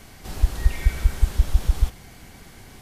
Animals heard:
Red-eyed Vireo, Ruffed Grouse, Wood Thrush